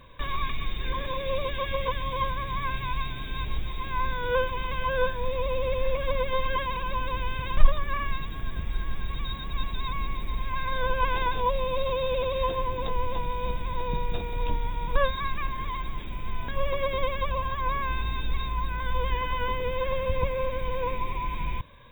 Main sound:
mosquito